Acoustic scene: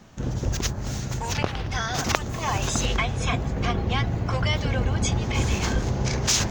car